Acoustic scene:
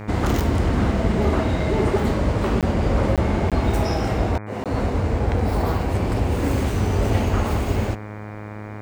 subway station